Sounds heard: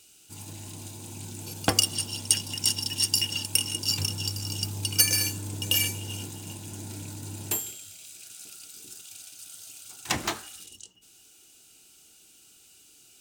cutlery dishes, microwave, running water